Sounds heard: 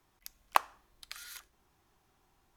camera, mechanisms